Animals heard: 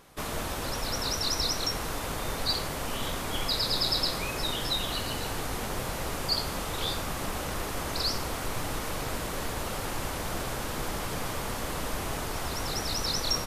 Dusky Flycatcher, Fox Sparrow, MacGillivray's Warbler